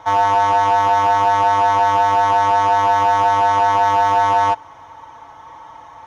a static didg like sound also a filtered version of my bottle sound